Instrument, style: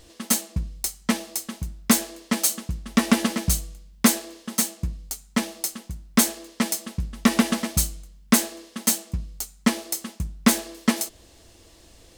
drum kit, funk